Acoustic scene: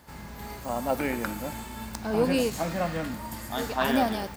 restaurant